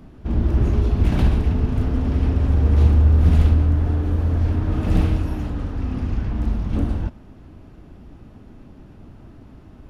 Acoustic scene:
bus